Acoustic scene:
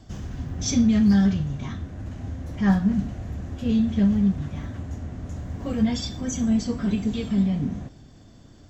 bus